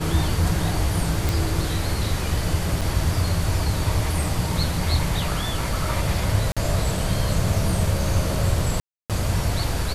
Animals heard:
Great Kiskadee